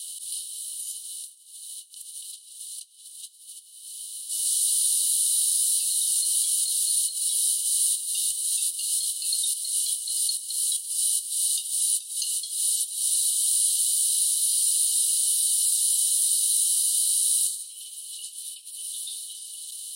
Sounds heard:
footsteps, phone ringing, running water